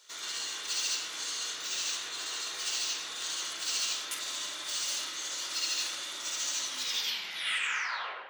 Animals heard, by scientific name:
Pterophylla camellifolia